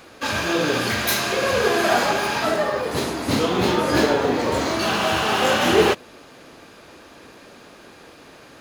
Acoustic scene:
cafe